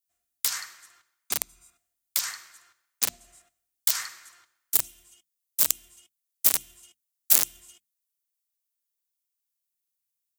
HH140 Intro Beat
A beat used for the intro of a track I made; at 140 BPM.